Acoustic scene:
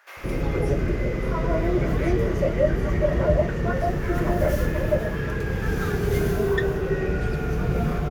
subway